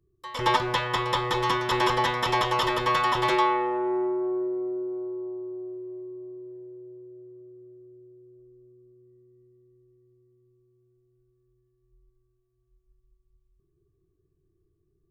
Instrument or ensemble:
dan tranh